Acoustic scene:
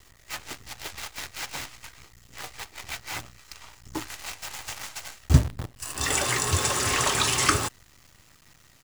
kitchen